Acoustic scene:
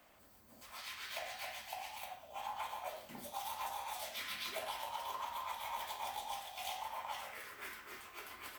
restroom